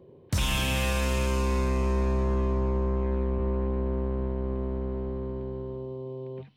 12 C death metal guitar hit
Guitar power chord + bass + kick + cymbal hit
bass, black, blackmetal, death, deathmetal, guitar, hit, metal